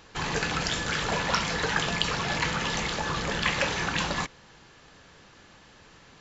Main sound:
pump